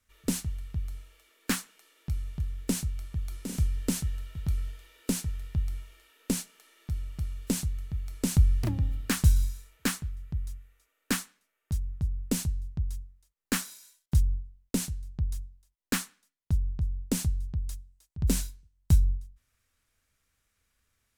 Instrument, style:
drum kit, funk